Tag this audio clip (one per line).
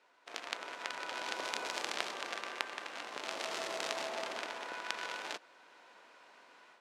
melody
love
happiness
orchestra
space
ambient